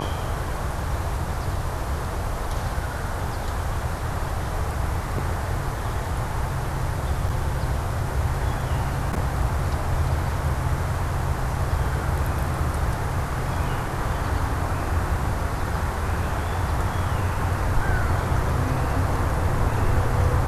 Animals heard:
Blue Jay, unidentified bird